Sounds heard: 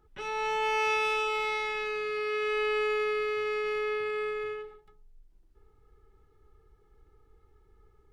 bowed string instrument, musical instrument, music